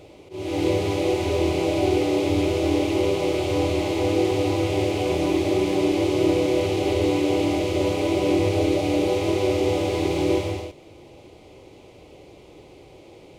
pad gas02
another deep pad in best GAS manner.
ambient, atmo, drone, dub, gas, pad